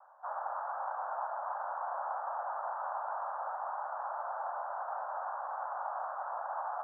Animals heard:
unidentified bird